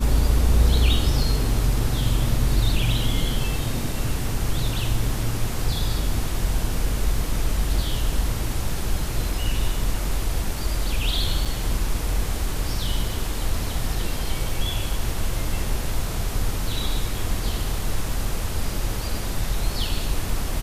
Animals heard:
Blue-headed Vireo, Eastern Wood pewee, Hermit Thrush, Ovenbird